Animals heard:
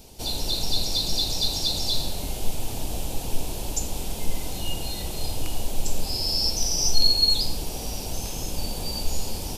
Black-throated Green Warbler, Hermit Thrush, Ovenbird